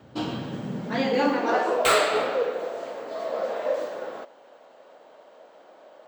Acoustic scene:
subway station